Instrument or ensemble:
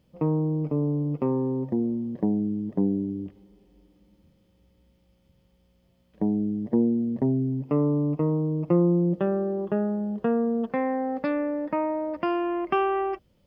electric guitar